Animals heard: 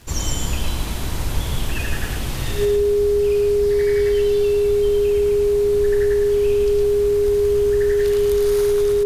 American Robin, Eastern Wood pewee, Hermit Thrush, Ovenbird, Winter Wren, Wood Thrush